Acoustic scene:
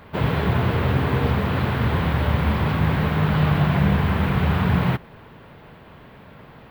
residential area